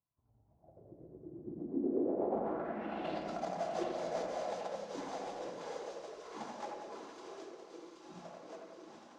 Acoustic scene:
kitchen